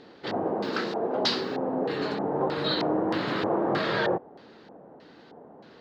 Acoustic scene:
bus